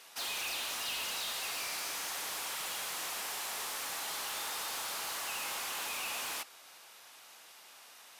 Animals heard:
American Robin, Black-capped Chickadee, Ovenbird